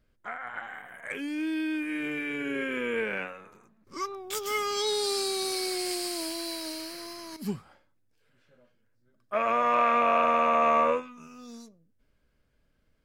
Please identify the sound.
Man Grunt1
Grunt, man, voice